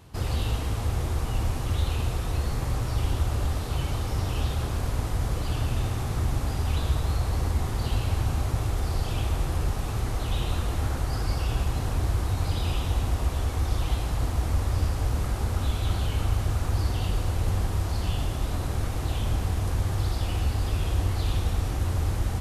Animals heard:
Red-eyed Vireo